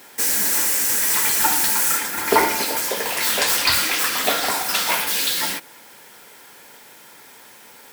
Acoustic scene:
restroom